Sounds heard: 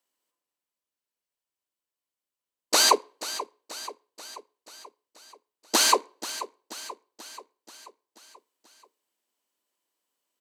drill, power tool, tools